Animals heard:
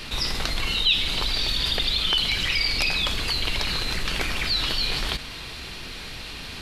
Hawaii Amakihi, Hawaii Creeper